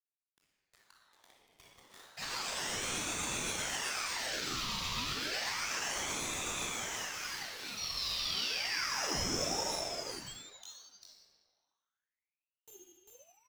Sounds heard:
microwave, phone ringing, vacuum cleaner